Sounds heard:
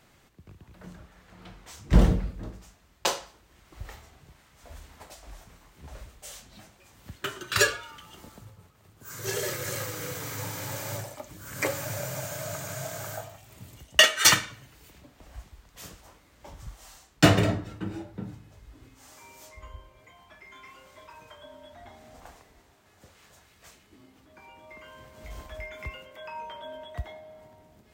cutlery dishes, door open close, footsteps, light switch, phone ringing, running water